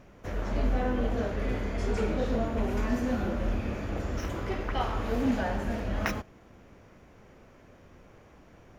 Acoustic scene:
subway station